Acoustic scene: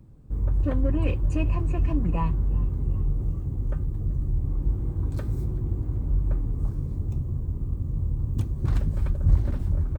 car